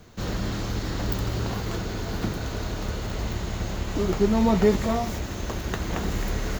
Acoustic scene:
street